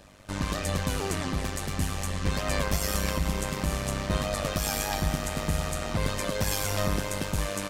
Melody written in FL Studio. (First part)
dark, electronic, pad, space, space-pad, synth